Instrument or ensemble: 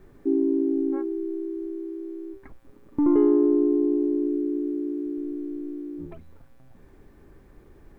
electric guitar